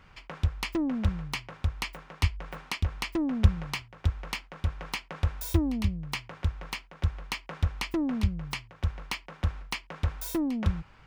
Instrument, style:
drum kit, rock